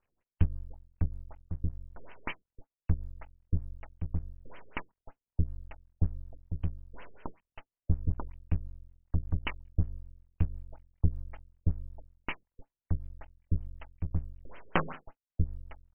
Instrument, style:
drum kit, funk